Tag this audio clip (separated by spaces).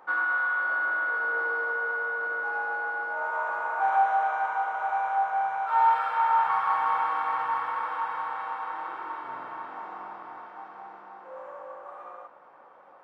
soundscape sinister cinematic scoring atmosphere ambient contemporary abstract space soundesign theatre dark scape drone pad synth ambience suspance tense synthesizer outtake sweep experiment